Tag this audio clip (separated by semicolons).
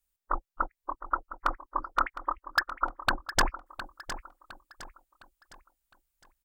drip; toony; water; drops; dripping; cartoony; fish; drop